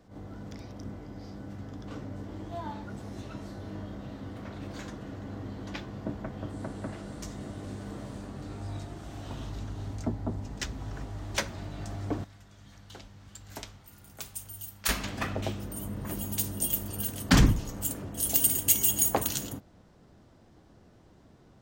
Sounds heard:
door open close, footsteps, keychain